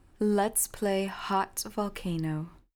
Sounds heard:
female speech and woman speaking, speech, human voice